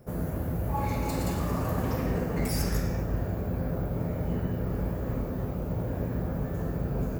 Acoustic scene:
elevator